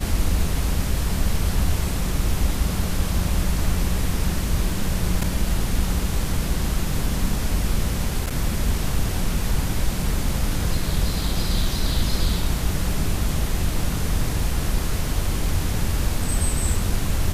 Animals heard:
Golden-crowned Kinglet, Ovenbird